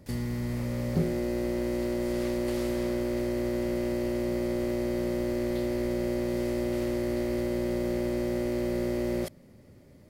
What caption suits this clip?
Older style Fluorescent Lamp with an inductive ballast in my workshop starting up at about 0°C
Recorded on a Zoom H4n using built-in mics and amplified in Audition by +15dB
You can easily decrease the volume if you want to just use it for ambiance.